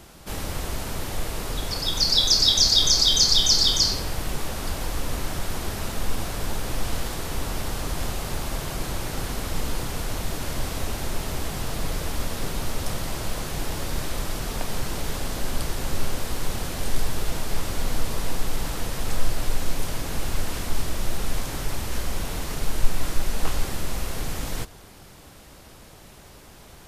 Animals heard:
Ovenbird